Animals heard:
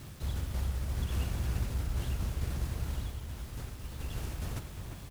Red-eyed Vireo